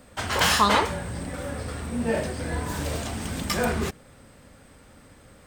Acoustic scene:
restaurant